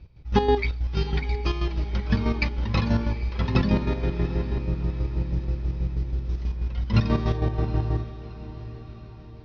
scales downward on my old guitar